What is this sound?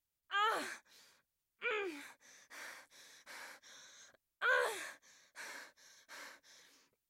WIT3 - struggle
fear, scream, woman, frightened, human, persecution, pain, suspense, voice, female, hurt, breath, trouble, crime, trapped, cry, film, scared, breathing, girl, horror, struggle, tension, danger, gasp, threat